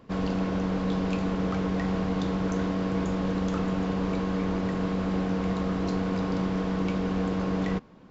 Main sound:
pump